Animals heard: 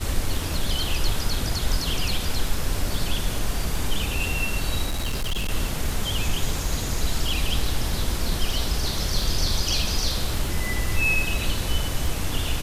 Hermit Thrush, Ovenbird, Red-eyed Vireo